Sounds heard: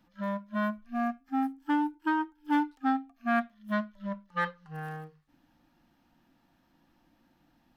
wind instrument and woodwind instrument, musical instrument, music